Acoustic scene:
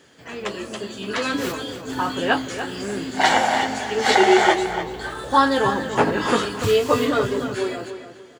cafe